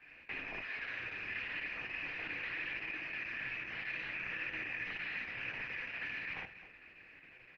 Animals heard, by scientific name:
Pterophylla camellifolia